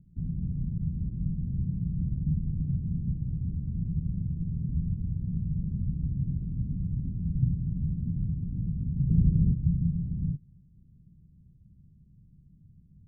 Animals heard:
Red-cheeked Cordonbleu